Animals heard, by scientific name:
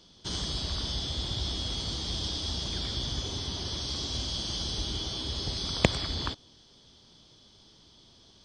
Psaltoda plaga